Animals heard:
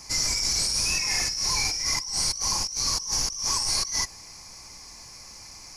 Black-tailed Trogon, Hauxwell's Thrush, Paradise Tanager, Spot-winged Antshrike